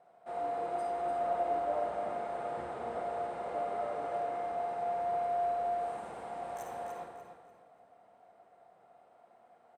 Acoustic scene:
subway